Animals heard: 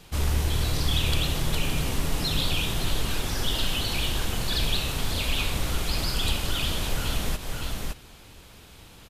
Red-eyed Vireo